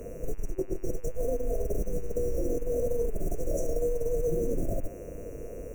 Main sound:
mosquito